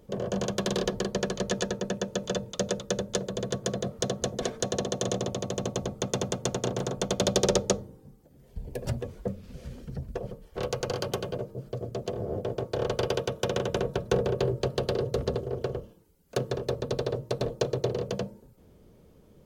Radio case resonant switch slow moves squeaks
Radio case resonant squeaks, switch slow moves, similar to squeaky door open. Recorded in mono with Rode NTG-3 and Tascam DR-60d.
resonant, foley, move, switch, open, click, squeak, door, case, radio, close